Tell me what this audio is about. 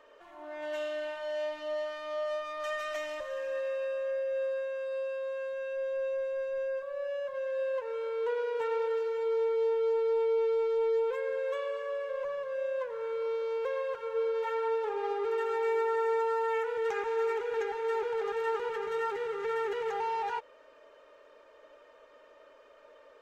ebow-mando-alone
A mandolin in a custom tuning strummed a little and then bowed with a ebow. Root note D#
ebow, mandolin